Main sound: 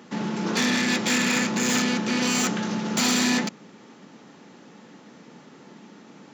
slide rail